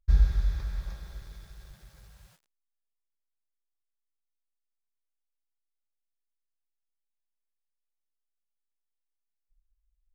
Kick Of God Bed 012
drum, god, home, kick, kit, pack, record, trash